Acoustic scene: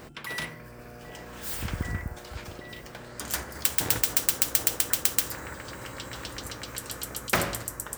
kitchen